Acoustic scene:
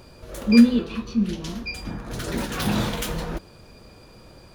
elevator